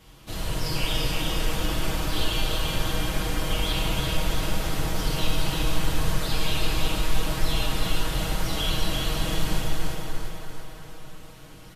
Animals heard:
Red-eyed Vireo